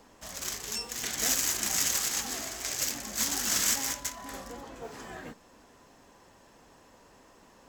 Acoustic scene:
crowded indoor